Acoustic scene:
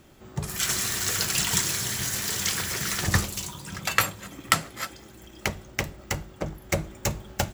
kitchen